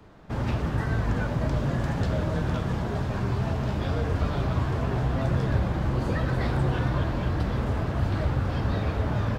outdoors street ambient traffic people jabbering and distant kids
kids, people, street